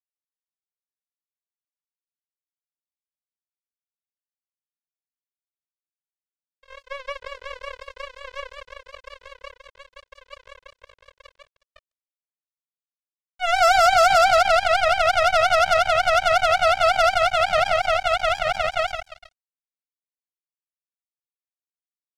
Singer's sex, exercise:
female, long tones